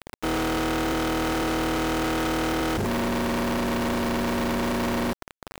scientific apparatus-cart(03)
The sound is what I know of the tones and general electronic
sounds that scientific instruments make in laboratories.
Partly imagined, partly from documentaries.